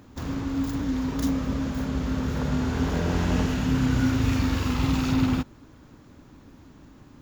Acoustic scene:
street